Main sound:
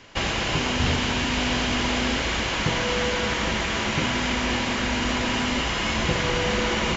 slide rail